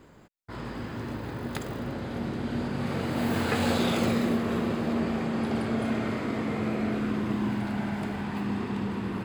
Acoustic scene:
street